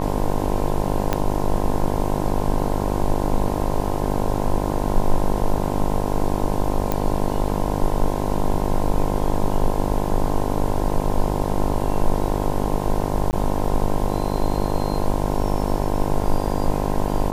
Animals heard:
Hermit Thrush, White-throated Sparrow